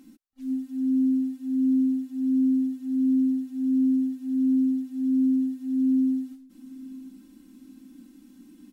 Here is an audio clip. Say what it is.
Preset sound from the Evolution EVS-1 synthesizer, a peculiar and rather unique instrument which employed both FM and subtractive synthesis. This sound, reminiscent of "Vienna" by Ultravox, is a multisample at different octaves.